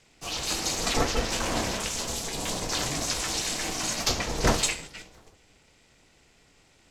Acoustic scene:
kitchen